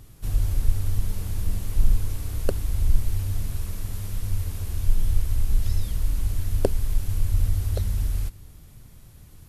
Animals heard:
Hawaii Amakihi